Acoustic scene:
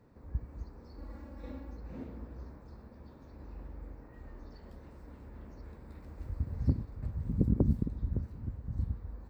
residential area